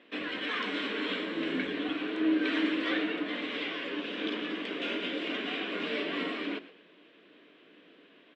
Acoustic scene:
restaurant